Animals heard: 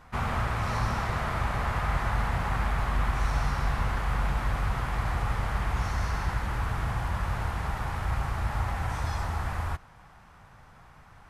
Gray Catbird